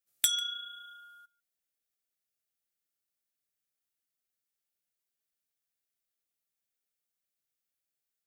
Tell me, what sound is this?
OWI Crystal class ping
crystal class being flicked
chime, crystal, ding, ping, ting